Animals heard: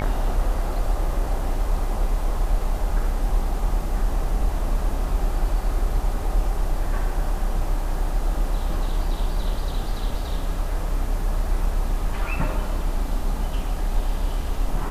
Ovenbird, Red-winged Blackbird